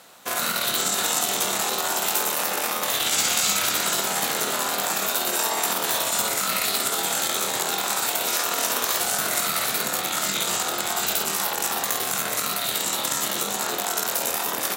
PERC1rattle
Some rapid processed percussion
percussion-loop, beat, processed, percs, rhythm, fast